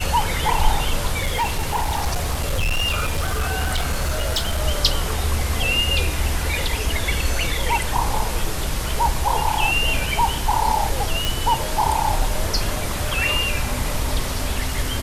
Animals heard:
Blue-naped Mousebird, Ring-necked Dove